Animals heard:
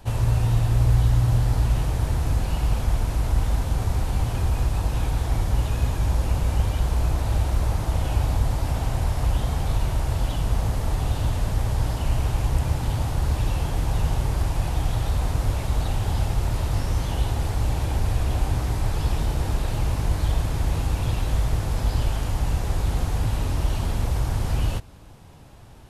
Red-eyed Vireo